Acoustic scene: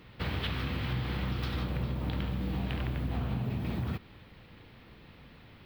elevator